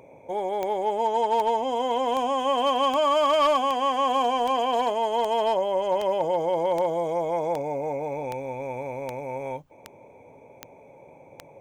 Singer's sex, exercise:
male, scales